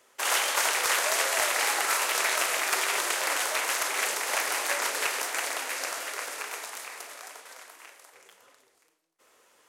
Small audience clapping during amateur production.